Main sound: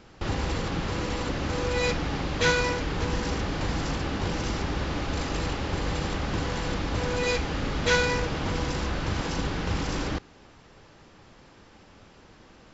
slide rail